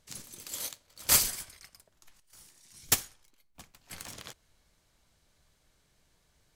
Plastic Chips and Packaging
Playing around with a bag of 3d puzzle chips in its original packaging.
Recorded with a Zoom H2. Edited with Audacity.
Plaintext:
HTML: